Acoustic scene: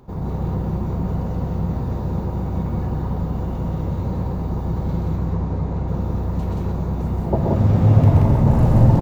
bus